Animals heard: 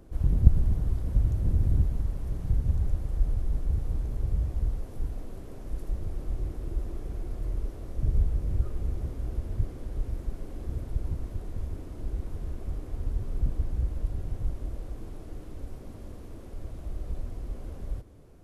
Canada Goose